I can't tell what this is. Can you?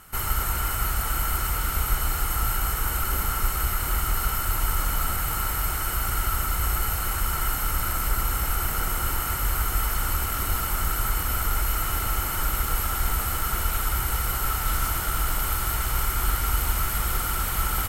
Gas Oven
Sound burning gas on the oven.